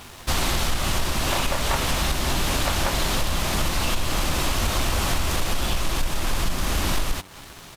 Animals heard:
Red-eyed Vireo